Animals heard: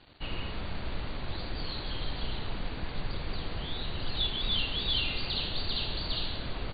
Chestnut-sided Warbler, Eastern Wood pewee, Mourning Warbler, Ovenbird, Veery